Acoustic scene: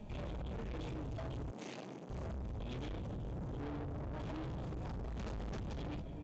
crowded indoor